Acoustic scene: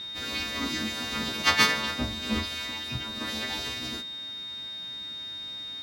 kitchen